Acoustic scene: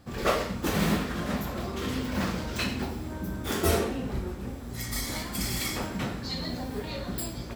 cafe